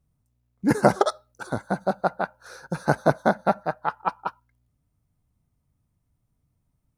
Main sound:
laughter